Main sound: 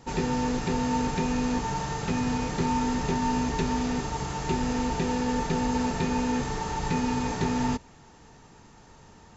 slide rail